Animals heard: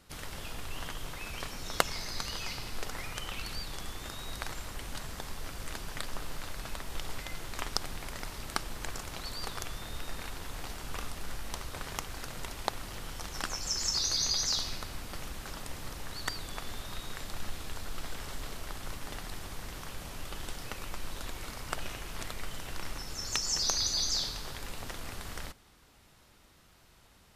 Blackburnian Warbler, Chestnut-sided Warbler, Eastern Wood pewee, Rose-breasted Grosbeak